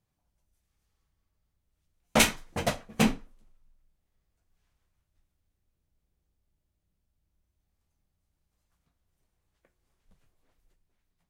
Mic used was an AKG Perception 220.
smash, impact, wood, furniture, rumble